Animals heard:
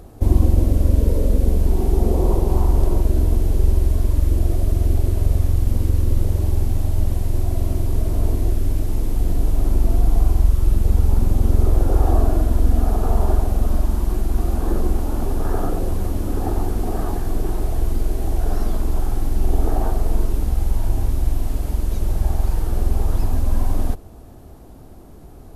Hawaii Amakihi